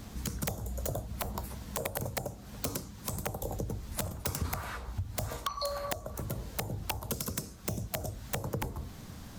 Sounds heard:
keyboard typing, phone ringing